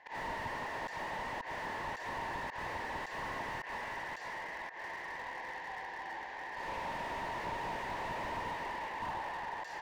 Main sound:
valve